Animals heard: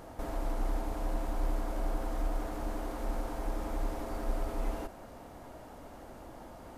Red-winged Blackbird